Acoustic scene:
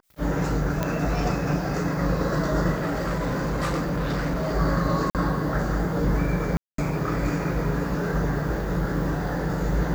residential area